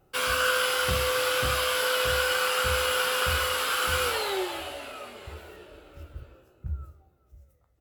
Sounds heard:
footsteps, vacuum cleaner